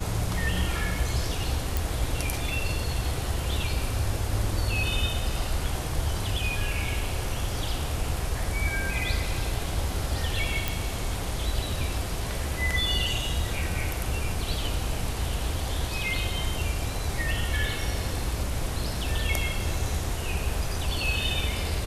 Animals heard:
Red-eyed Vireo, Wood Thrush